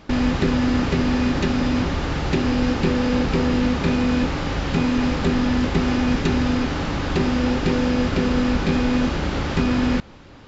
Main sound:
slide rail